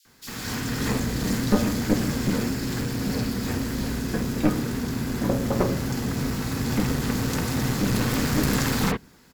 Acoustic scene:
kitchen